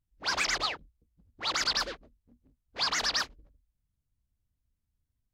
Simple vinyl record scratches using a turntable.